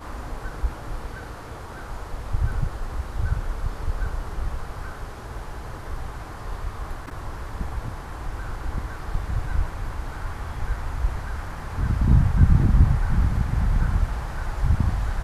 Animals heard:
American Crow